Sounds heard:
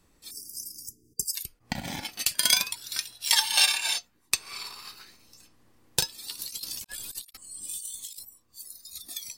cutlery and silverware, domestic sounds and home sounds